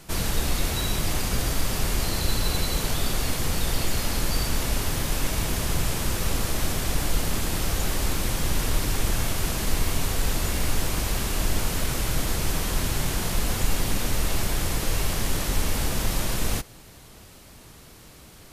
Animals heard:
Winter Wren